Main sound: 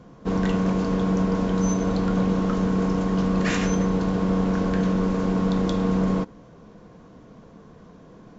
pump